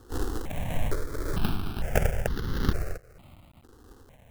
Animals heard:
Black-throated Green Warbler